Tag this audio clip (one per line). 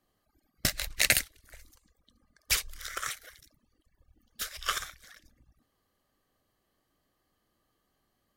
watermelon
gore
kill
horror
knife
stab